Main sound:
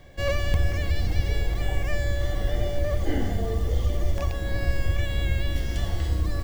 mosquito